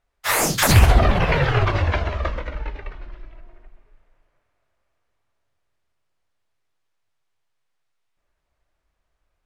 Plasma cannon shot 1-1(3lrs,mltprcssng)
The sound of a sci-fi plasma cannon shot. Enjoy it. If it does not bother you, share links to your work where this sound was used.